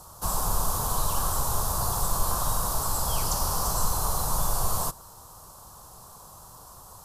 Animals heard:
Black-throated Blue Warbler, Golden-crowned Kinglet, Red-eyed Vireo, Veery